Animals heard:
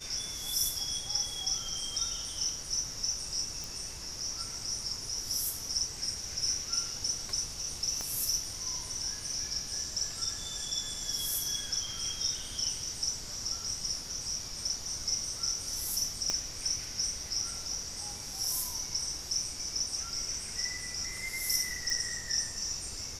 Amazonian Grosbeak, Black-faced Antthrush, Buff-breasted Wren, Hauxwell's Thrush, Plain-winged Antshrike, Ruddy Pigeon, Screaming Piha, White-throated Toucan